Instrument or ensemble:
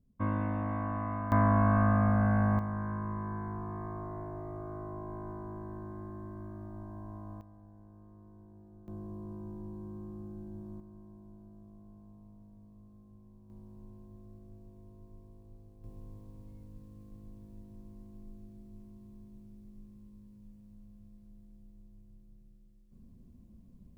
grand piano